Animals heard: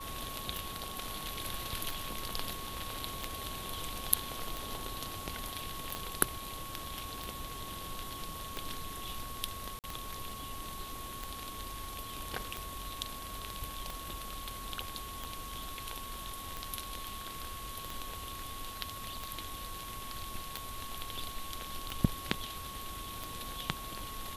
House Finch